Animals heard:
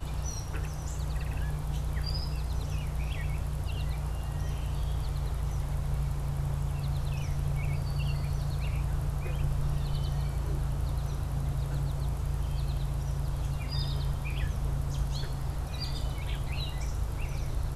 American Goldfinch, American Robin, Gray Catbird